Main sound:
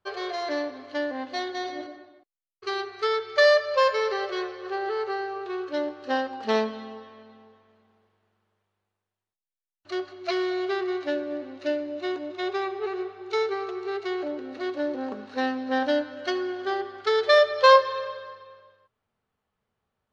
saxophone